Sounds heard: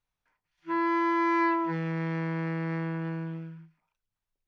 wind instrument and woodwind instrument, musical instrument, music